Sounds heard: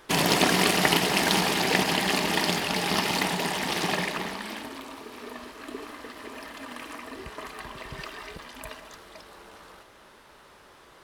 toilet flush, domestic sounds and home sounds